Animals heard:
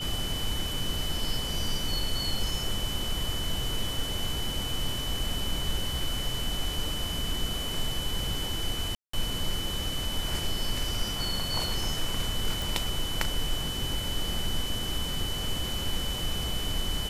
Black-throated Green Warbler